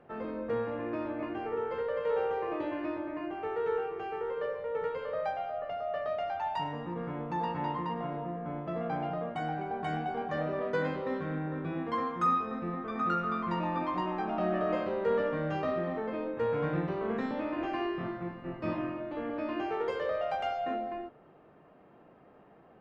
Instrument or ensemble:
solo piano